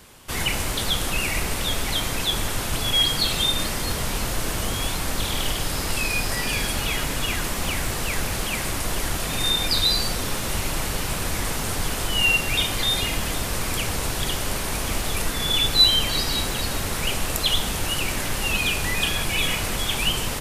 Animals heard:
Black-headed Grosbeak, Hermit Thrush, Orange-crowned Warbler